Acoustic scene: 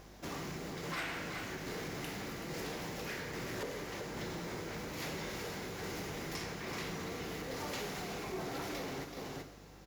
subway station